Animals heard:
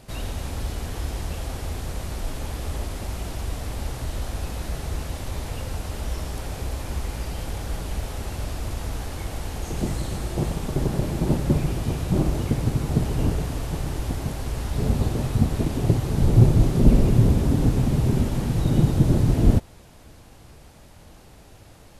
unidentified bird